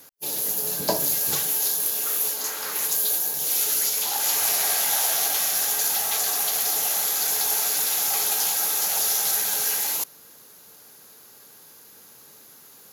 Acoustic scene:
restroom